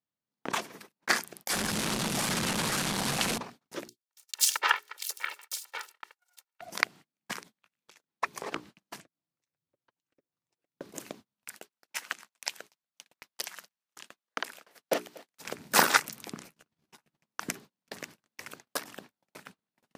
Walking on a gravel road. Enjoy!
walk, steps, walking, footsteps, stones, footstep, running, grind, pebbles, crunch, foot, gravel, step